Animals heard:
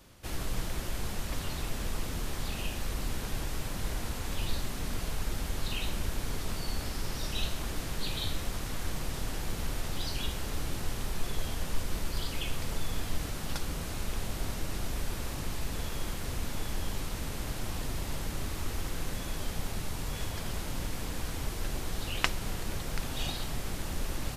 Black-throated Blue Warbler, Blue Jay, Red-eyed Vireo